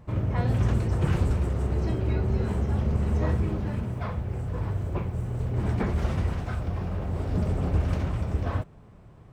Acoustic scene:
bus